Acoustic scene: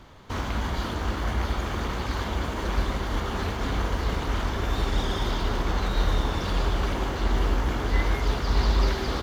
park